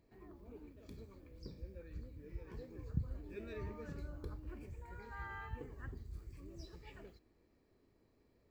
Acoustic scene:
park